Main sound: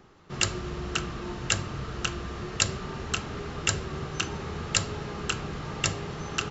valve